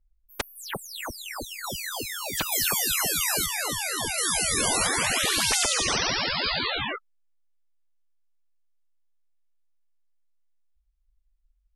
ray gun noise
blaster, ray-gun, science